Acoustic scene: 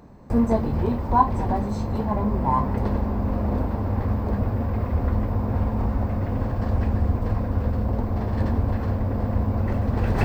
bus